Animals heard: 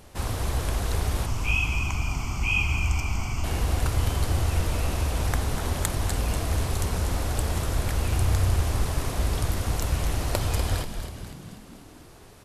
Great Crested Flycatcher